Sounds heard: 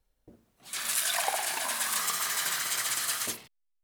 fill (with liquid), liquid